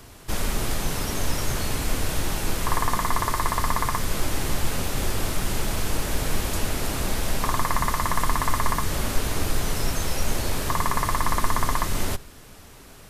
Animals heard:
Hermit Warbler